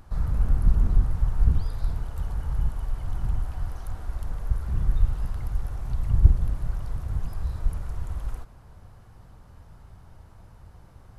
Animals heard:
Eastern Phoebe, Northern Cardinal